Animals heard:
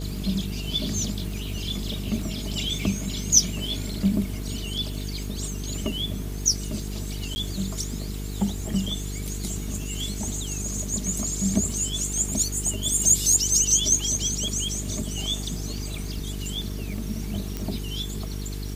Gabar Goshawk, Red-cheeked Cordonbleu, White-browed Robin-Chat, White-browed Sparrow-Weaver